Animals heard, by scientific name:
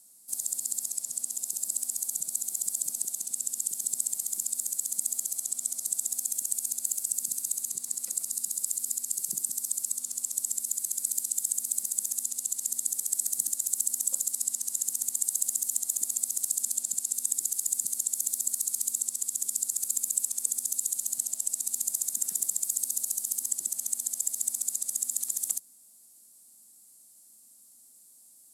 Omocestus viridulus